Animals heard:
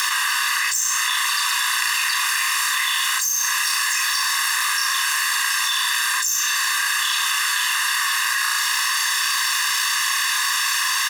Rufous-capped Warbler